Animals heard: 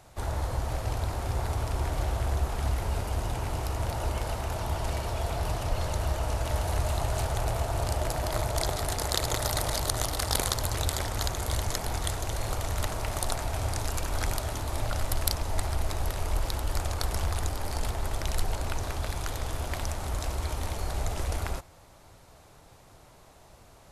Northern Flicker